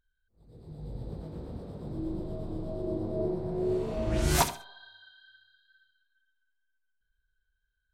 Dark Teleport
Dark energy pulses as a group of baddies disappear.
Sources:
weapWeappear
tongue-mouth-pop-7
magic, spell, teleport, portal, DnD